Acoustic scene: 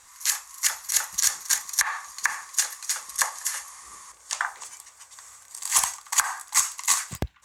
kitchen